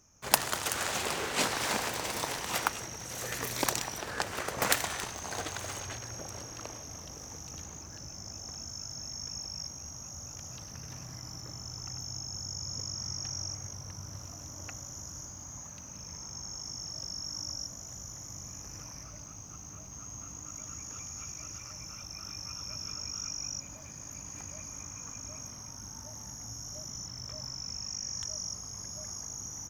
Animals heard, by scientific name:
Pteronemobius heydenii